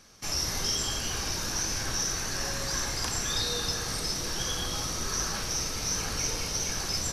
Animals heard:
Piratic Flycatcher, White-winged Becard